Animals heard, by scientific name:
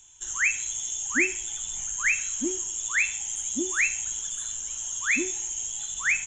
Leptodactylus fuscus, Leptodactylus labyrinthicus